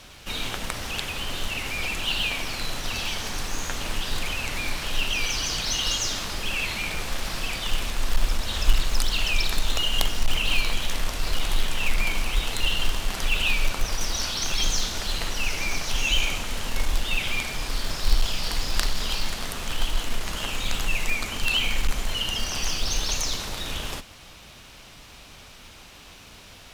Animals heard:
American Robin, Black-throated Blue Warbler, Chestnut-sided Warbler, Ovenbird, Red-eyed Vireo